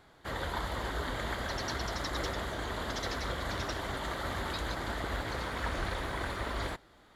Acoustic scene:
park